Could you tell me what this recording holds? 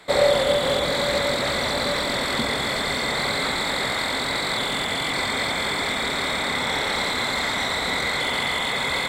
Barred owls, cow, wind, & fall field crickets (Neches riverbottom)
Recorded on Nov. 21, 2013 in the river-bottom of the Neches River (12am-4am). Used 2 NT1A mics and a Tascam DR-680 with Busman mod. Cardioid mics were spaced at 21cm with a 120-degree angle. Recorder channels were both set to high gain, which brought in a whole lot of extra detail.
The Story
My original goal was to record fall field crickets that night. I got that, plus a bunch of extra sounds I didn't expect. You'll hear Barred owls calling (the most talkative of all owl species) - I think there were 3 (1 up close and 2 far off). If it sounds like a howler monkey in the far-off distance, that's one of the calls the Barred owl makes. That's at about -2:13 or +2:23. It's hard to tell what it is at first. If you've ever heard this type of owl, then you'll notice 2 different ones. Their sounds overlap - one is hooting and one sounds like a howler monkey. And yes, you'll also hear a cow bellowing at -1:35 or +3:33. Not real sure where it came from - no fields, pastures, or farmland nearby.